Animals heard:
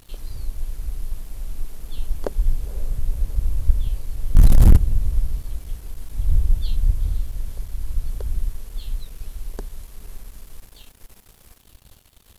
Hawaii Amakihi